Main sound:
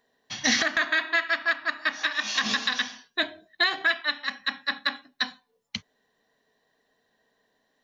laughter